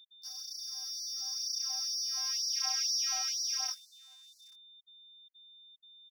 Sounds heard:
trumpet, brass instrument, musical instrument, music